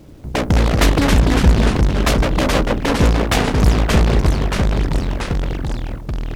pbriddim mgreel
Formatted for the Make Noise Morphagene.
This reel consists of a spliced drum beat. The final splice is the whole loop without any splices.
Modular drums through Quad Plague Bearer.
morphagene, drum-loop, mgreel